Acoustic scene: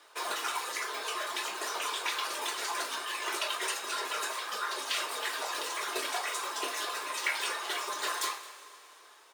restroom